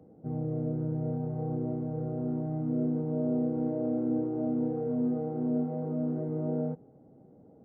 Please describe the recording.
A peaceful music piece